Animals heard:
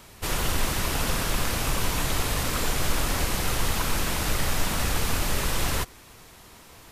Cedar Waxwing